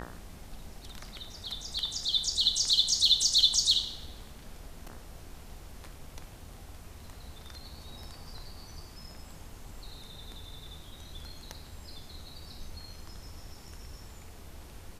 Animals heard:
Ovenbird, Winter Wren